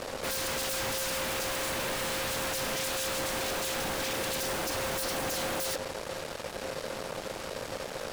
Sound of countryside. Sound recorded with a ZOOM H4N Pro and a Rycote Mini Wind Screen.
Son de la campagne. Son enregistré avec un ZOOM H4N Pro et une bonnette Rycote Mini Wind Screen.
agriculture, ambiance, ambience, ambient, background-sound, country, countryside, farmland, field-recording, general-noise, land, nature, rural